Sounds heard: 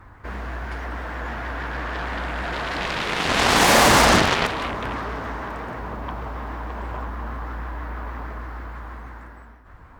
car passing by, car, motor vehicle (road), vehicle